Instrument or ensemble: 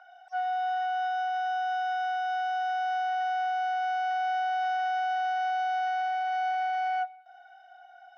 flute